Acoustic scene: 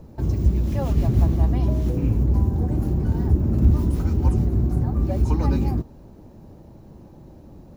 car